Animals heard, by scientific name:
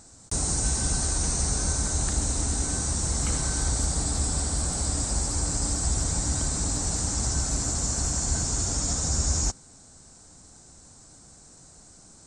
Platypleura kaempferi